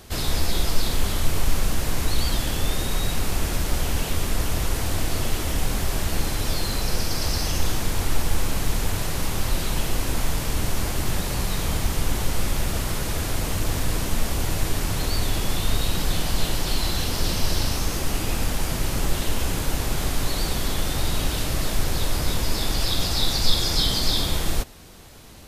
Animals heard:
Black-throated Blue Warbler, Eastern Wood pewee, Ovenbird